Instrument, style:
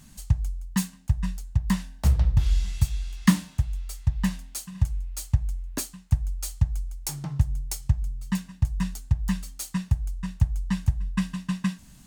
drum kit, latin